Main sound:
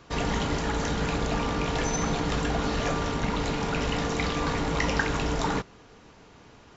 pump